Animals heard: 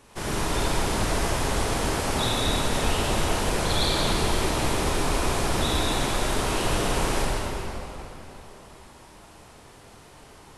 Dusky Flycatcher